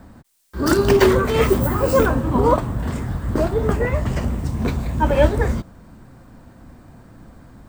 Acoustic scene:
park